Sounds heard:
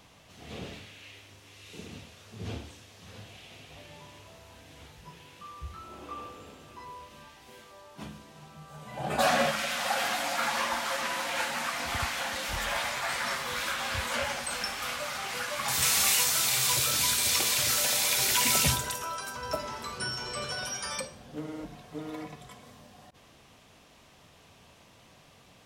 phone ringing, running water, toilet flushing, vacuum cleaner